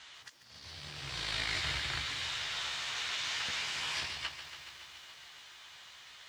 Letting Air Out Of Balloon Short
Death of balloon. Act 2.
air, air-flow, away, balloon, balloon-flying, blow, blowing, empty, fly, flying, flying-away, zoom-h2